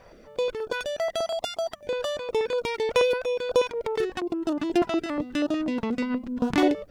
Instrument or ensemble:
acoustic guitar